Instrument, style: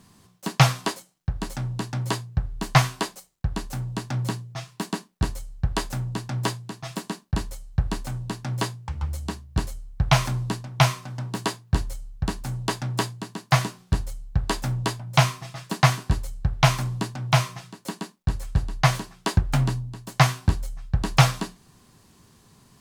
drum kit, afrocuban